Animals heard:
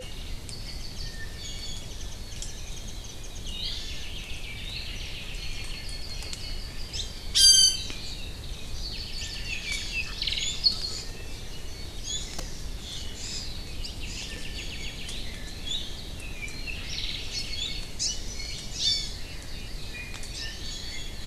Apapane, Chinese Hwamei, Hawaii Amakihi, Hawaii Creeper, Iiwi, Warbling White-eye